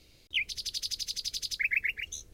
Bird Cherp 43
Bird, Field-Recording, Foley